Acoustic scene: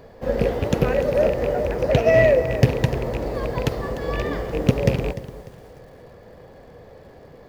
park